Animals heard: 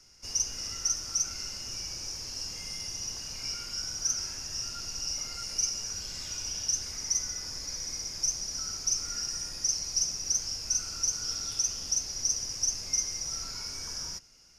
Dusky-capped Greenlet, Hauxwell's Thrush, Purple-throated Fruitcrow, Thrush-like Wren, White-throated Toucan